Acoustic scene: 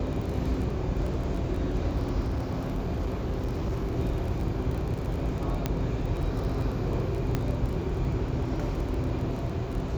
subway station